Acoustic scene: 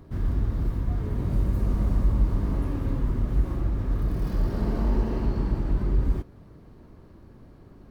car